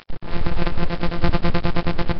Toy plastic tamborine recorded with Behringer B1 through UB802 to Reaper and edited in Wavosaur. Loop it or die.